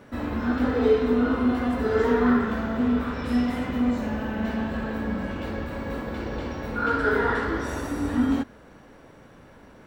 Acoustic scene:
subway station